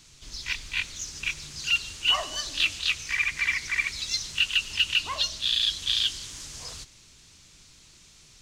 dog frog
the sound of a far country farm whit a dog and birds and frog recorded with Marantz PMD660 and internal microphone
dog, birds